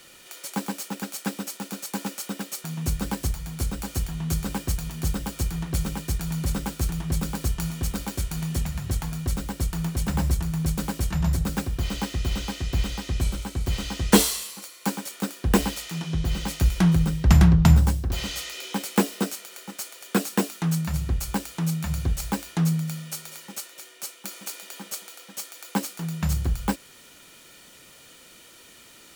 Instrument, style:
drum kit, jazz